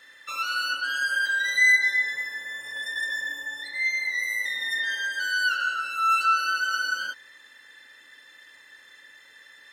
The same piece, but added some concert hall reverb.
This can be perfect to use for a sad and funeral scene for a movie or a podcast story.